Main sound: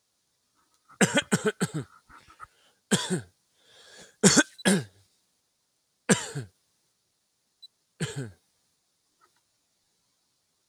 cough